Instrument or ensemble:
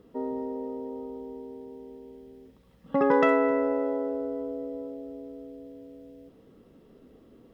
electric guitar